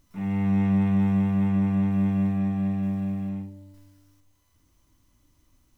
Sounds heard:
bowed string instrument, musical instrument, music